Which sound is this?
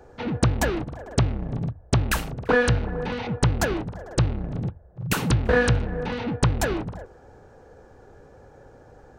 80 bpm Dirty 23rd Century Attack loop 7
ATTACK LOOPZ 01 is a loop pack created using Waldorf Attack drum VSTi and applying various Guitar Rig 4 (from Native Instruments) effects on the loops. I used the 23rd Century kit to create the loops and created 8 differently sequenced loops at 80BPM of 8 measures 4/4 long. These loops can be used at 80 BPM, 120 BPM or 160 BPM and even 40 BPM. Other measures can also be tried out. The various effects go from reverb over delay and deformations ranging from phasing till heavy distortions.
4, 80bpm, drumloop